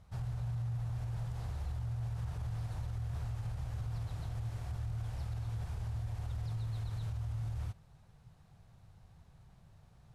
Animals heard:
American Goldfinch